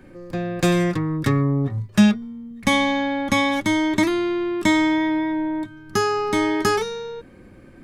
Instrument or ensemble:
acoustic guitar